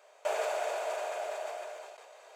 These set of samples has been recorded in the Batu Caves temples north of Kuala Lumpur during the Thaipusam festival. They were then paulstretched and a percussive envelope was put on them.
BatuCaves, Paulstretch, Thaipusam